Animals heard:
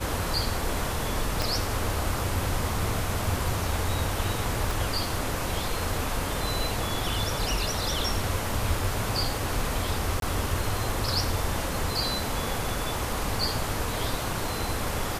Dusky Flycatcher, MacGillivray's Warbler, Mountain Chickadee, Western Tanager